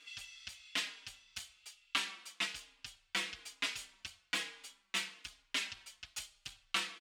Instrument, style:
drum kit, rock